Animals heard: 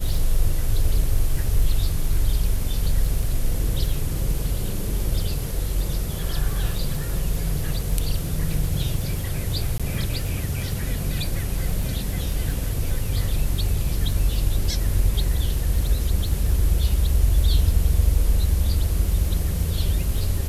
Erckel's Francolin, Hawaii Amakihi, House Finch